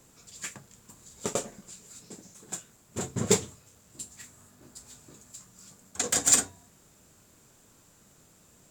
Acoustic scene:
kitchen